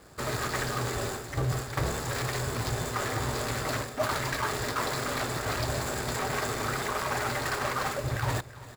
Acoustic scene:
kitchen